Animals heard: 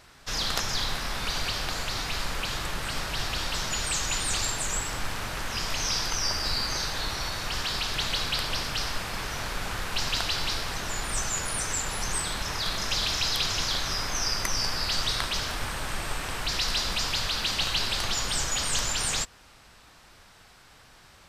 Blackburnian Warbler, Louisiana Waterthrush, Ovenbird, Wood Thrush